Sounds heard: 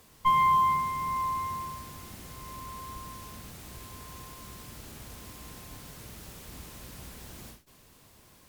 piano, keyboard (musical), musical instrument, music